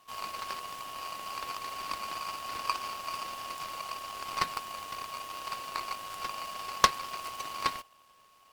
Hydrophone Newport Wetlands Pontoon Movement 02
This is a collection of sounds gathered from the Newport Wetlands Nature Reserve in Newport, UK.
I had the chance to borrow a hydrophone microphone from a very generous and helpful friend of mine.
There is quite a bit of high frequency hissing where I had to boost the gain to get a decent signal, but on a few (I thought I had broken the microphone) you can also hear the power line hum. It was a surprise to hear!
hydrophone, lake, squeaks, underwater